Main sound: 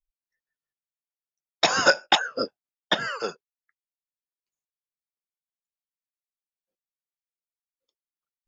cough